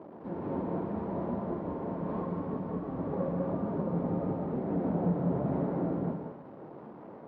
London Underground: Central line ambience
Sound of the Central Line on the London Underground 'Tube' system. Recorded with binaural microphones on the train.
departure, rail, tube, transport, platform, metro, trains, london-underground, subway, underground, headphones, binaural, announcement, field-recording, railway-station, arrival, london, railway